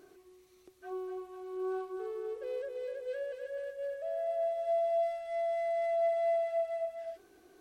Native American Style Flute in F#4.
This is an excerpt (the last few phrases) of a piece that I played at my sister in law's funeral. I was ask to come up with a piece by her children. She was a simple person so I provided a simple piece. They liked it and I guess that is what counts. Hope you like it too.